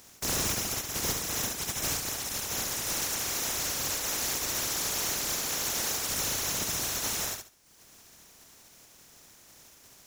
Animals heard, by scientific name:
Arunta perulata